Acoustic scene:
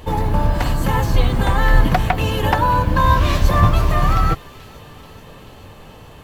car